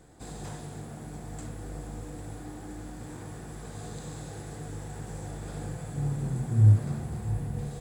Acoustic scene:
elevator